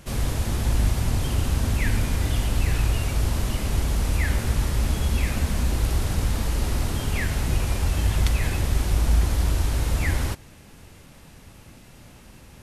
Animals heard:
Veery